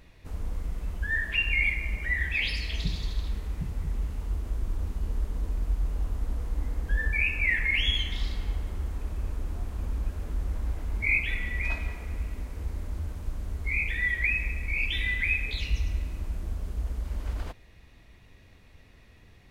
The best time of year to record those blackbirds is the springtime. This track was recorded in the middle of April.
For this I use some Panasonic microphone capsules, I had fixed to a board, which are about 50 cm apart, covered with a DIY windshield, the rather good FEL Battery Microphone Amplifier BMA1 and the iriver ihp-120 recorder.